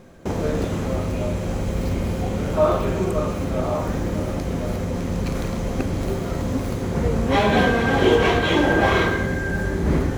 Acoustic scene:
subway station